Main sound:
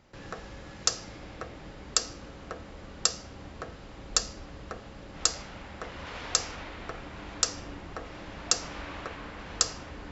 valve